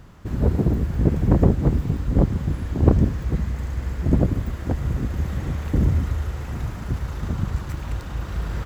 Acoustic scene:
street